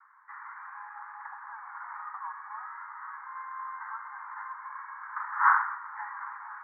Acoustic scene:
restaurant